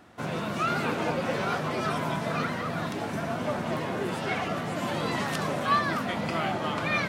Public Place Children Bells
open public place with children and church bells
field-recording, people, soundscape